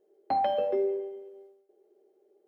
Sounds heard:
ringtone, telephone, alarm